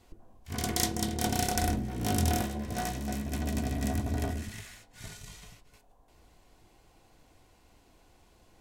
Wood Scraping Close 2
Scraping a plank. Recorded in Stereo (XY) with Rode NT4 in Zoom H4.